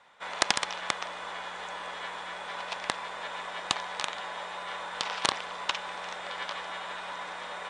inspire 01Feb2008-07:00:01
offers a public continuous source of audible signal in VLF band direct of our ionosphere.
In this pack I have extracted a selection of fragments of a minute of duration recorded at 7:01 AM (Local Time) every day during approximately a month.
If it interests to you listen more of this material you can connect here to stream: